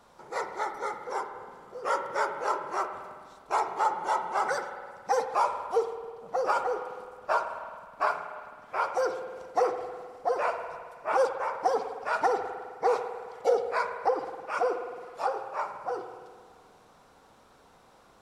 Dogs barking 3
angry, animal, bark, barking, dark, dog, dogs, growl, growling, hound, labrador, mongrel, night, pet, pitbull, rottweiler, terrier